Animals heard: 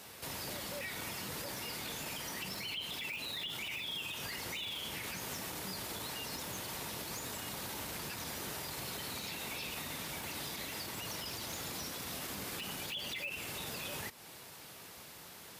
Common Bulbul, White-browed Robin-Chat